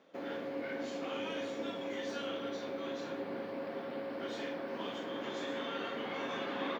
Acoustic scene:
bus